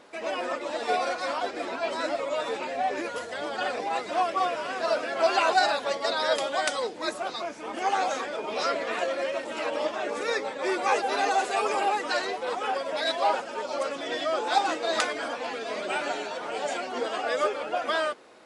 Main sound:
shout